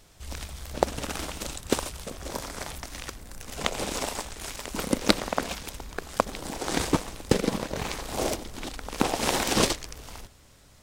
15 Footsteps on rock; near; present; raspy; open space
Footsteps on rock; near; present; raspy; open space
Footsteps, near, open, present, raspy, rock, space